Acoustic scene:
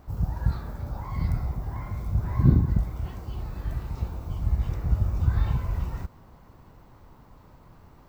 residential area